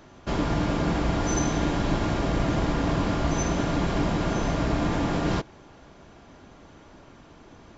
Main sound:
fan